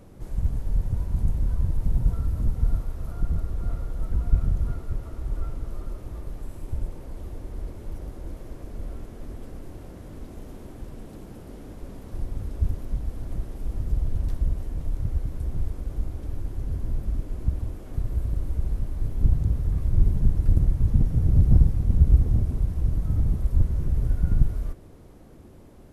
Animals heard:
Canada Goose